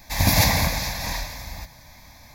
Swirling Velvet Cloak 2
Recording of me swirling a velvet cloak.
Low-mid frequency thumping and high-mid frequency fabric on fabric swooshing.
Recorded with a Zoom H4N Pro field recorder.
Corrective Eq performed.
cloak, clothes, clothing, fabric, rustling, swirl, swirling, swoosh, swooshing, velvet, velvet-cloak